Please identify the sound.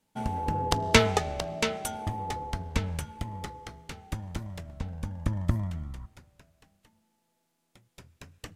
Vivace, con screamo - No Solo
bartok, con, screamo, vivace